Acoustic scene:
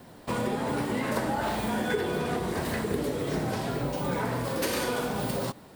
cafe